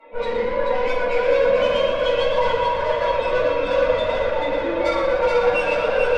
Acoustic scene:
cafe